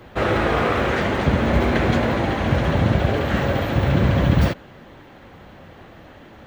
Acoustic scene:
street